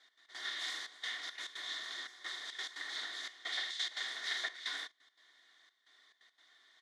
Large drops of rain falling into puddles on the ground. Recorded with a Tascam DR100 recorder. Processed in Audacity (high-pass and noise reduction).
drops, puddles, rain